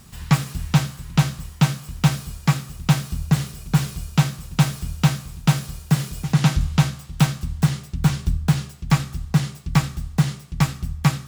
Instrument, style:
drum kit, punk